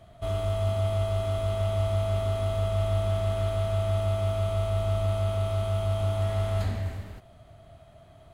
20061030.parking.door.bin
mechanism of a garage door in operation / puerta de garage abriendose